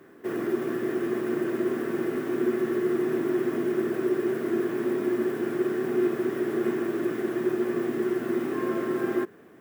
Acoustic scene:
subway